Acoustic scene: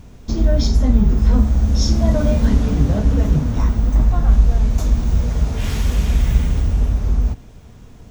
bus